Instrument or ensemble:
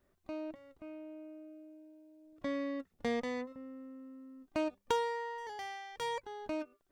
acoustic guitar